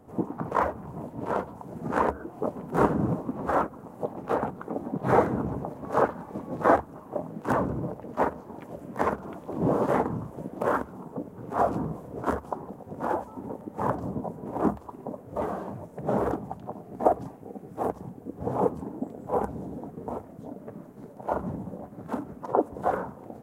A stereo field-recording of a cow grazing and breathing heavily against the ground.Some vocal children are faint in the background. Rode NT-4 > FEL battery pre-amp > Zoom H2 line-in.